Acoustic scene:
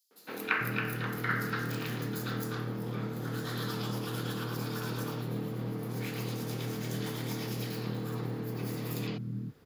restroom